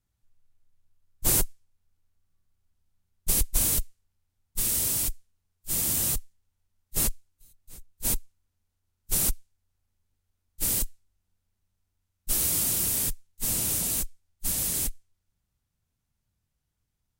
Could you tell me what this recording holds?
Air compressor 1
Needed some white noise, took a can of compressed air and did a bunch of short bursts using AT2020 condenser microphone.
air, blowing, bursts, compressor, effects, fffwwwww, noise, sfx, short, white